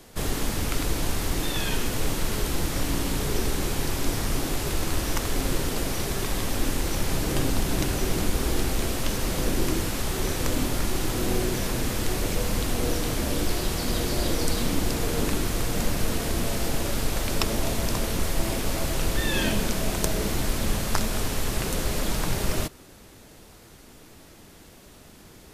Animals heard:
Blue Jay, Ovenbird